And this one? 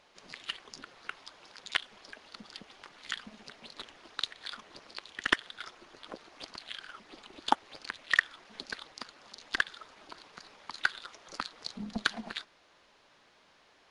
Ruidos Boca
Field recording of my mouth making noises
field, noises, mouth, recordings